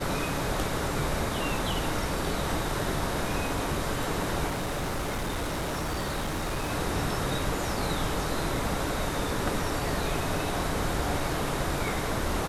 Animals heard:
Rufous-collared Sparrow